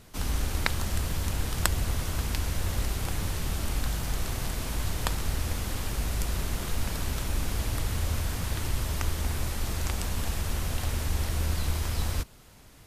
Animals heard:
Black-throated Blue Warbler